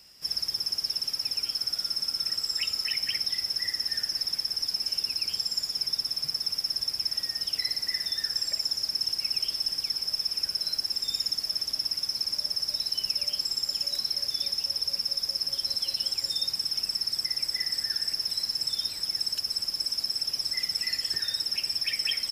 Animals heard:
Common Bulbul, Red-backed Scrub-Robin, Red-chested Cuckoo